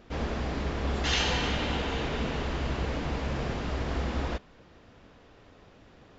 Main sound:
fan